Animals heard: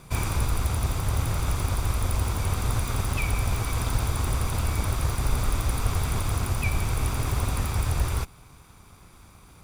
Baltimore Oriole